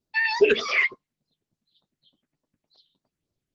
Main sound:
cough